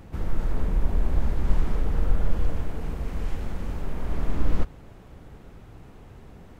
Cold howling arctic wind ambience for sleep and relaxation.